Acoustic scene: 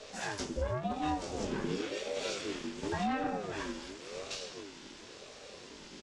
elevator